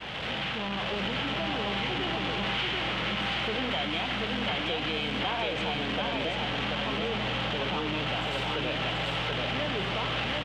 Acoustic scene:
cafe